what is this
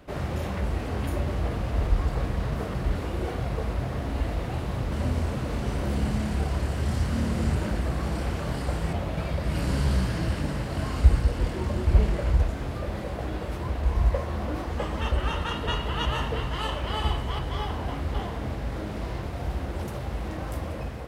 Street Ambience Morocco
Recorded in Agadir (Morocco) with a Zoom H1.
Agadir, ambience, beach, birds, Morocco, roaring, seagul, street, water